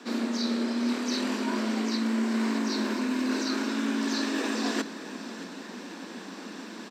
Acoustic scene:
residential area